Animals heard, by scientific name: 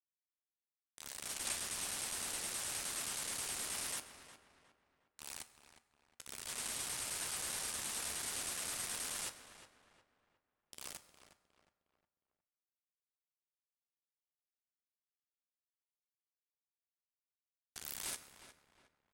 Parnassiana chelmos